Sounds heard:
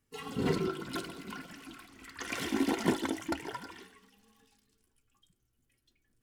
toilet flush, gurgling, domestic sounds and home sounds, water